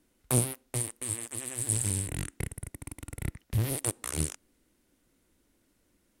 Farts Fake 001.
fake, fart, rectum, bowel, funn, rectal, funny, farts, smell, brew, amek, macabre, breaking, trump, gass, weird